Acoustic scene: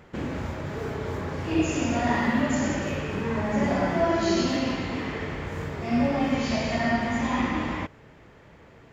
subway station